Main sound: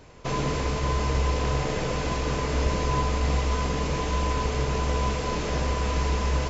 fan